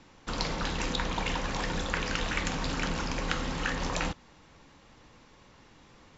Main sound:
pump